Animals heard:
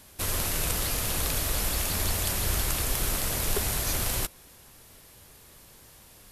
Hawaii Amakihi